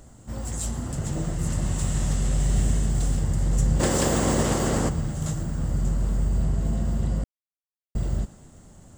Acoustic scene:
bus